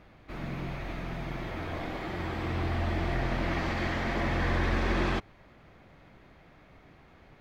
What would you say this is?
Several passing cars along the street.
outdoor, field-recording, dr-100, street, car, passing-cars, tascam